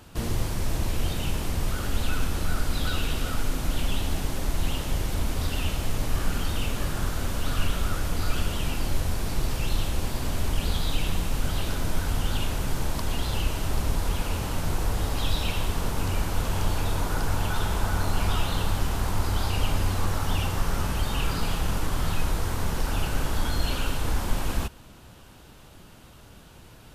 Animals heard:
American Crow, Red-eyed Vireo